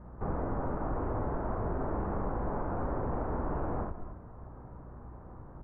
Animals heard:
Black-headed Grosbeak, Hermit Thrush, Hermit Warbler